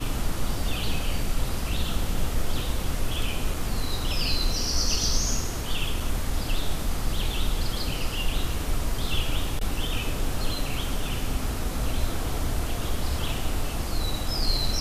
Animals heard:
Black-throated Blue Warbler, Black-throated Green Warbler, Red-eyed Vireo